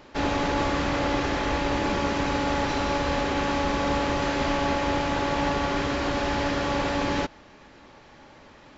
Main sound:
fan